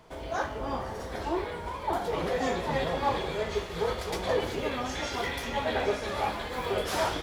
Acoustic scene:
crowded indoor